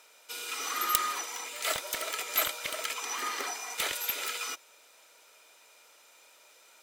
Teletypefax loop
Janky-sounding mechanical device that sounds like an ancient, analog fax machine. Speed it down by half and it is an elevator interior recording.